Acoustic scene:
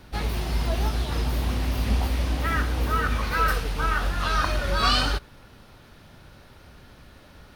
park